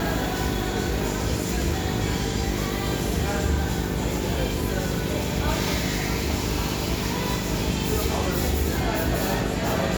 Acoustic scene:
cafe